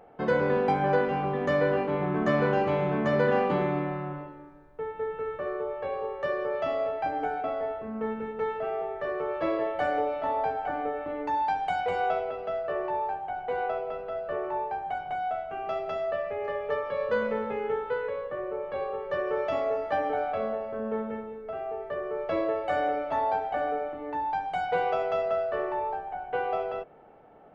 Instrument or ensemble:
solo piano